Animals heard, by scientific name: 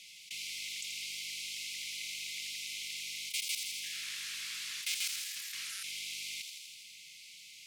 Ephippigerida areolaria